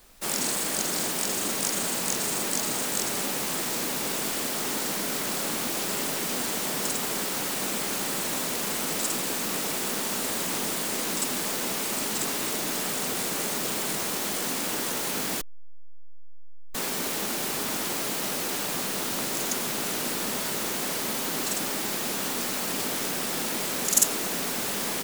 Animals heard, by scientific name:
Stauroderus scalaris